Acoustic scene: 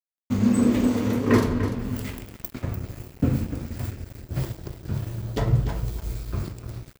elevator